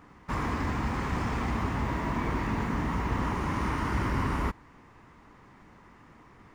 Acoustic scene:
street